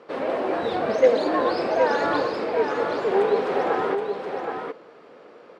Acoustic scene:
residential area